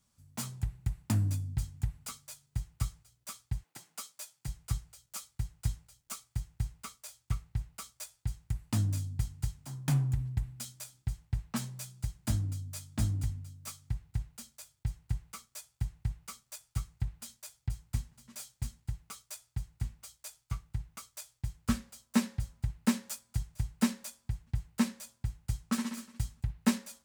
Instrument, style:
drum kit, latin